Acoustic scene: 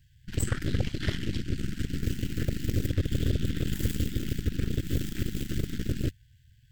subway